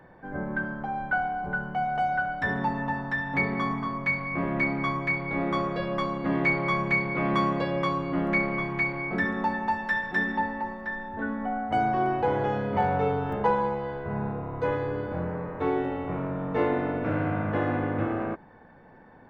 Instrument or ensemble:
solo piano